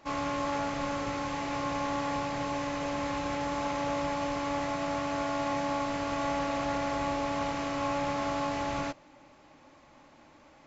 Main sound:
fan